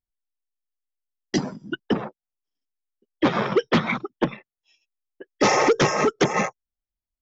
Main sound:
cough